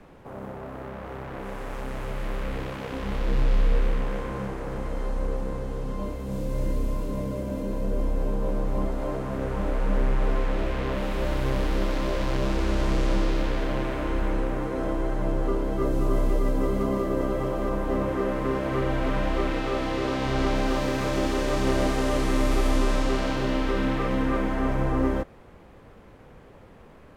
Space Ambient Voyage
Slow, yet powerful, wandering through the space
synth, sci-fi, laser, stars, effect, drone